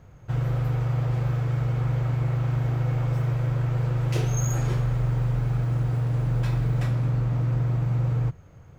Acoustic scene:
elevator